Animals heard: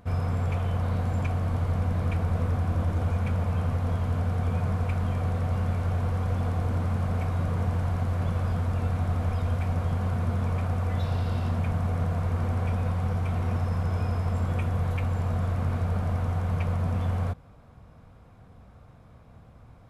Red-winged Blackbird